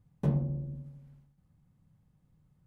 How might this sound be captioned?
Metal container hit medium
Hitting a metal container